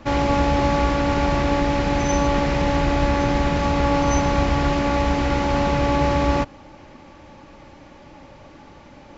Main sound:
fan